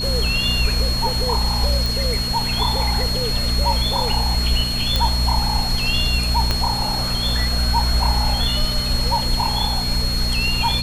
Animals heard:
Blue-naped Mousebird, Red-eyed Dove, Ring-necked Dove, White-browed Robin-Chat